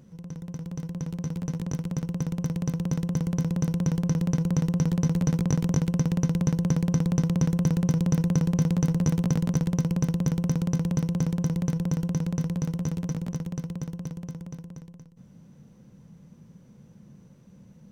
Speeding of tempo and speed with repeating 15 times with reduction before and after.